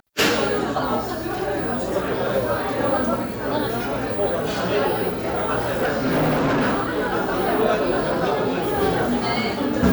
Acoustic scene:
crowded indoor